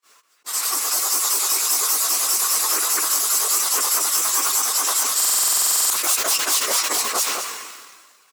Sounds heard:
writing, domestic sounds and home sounds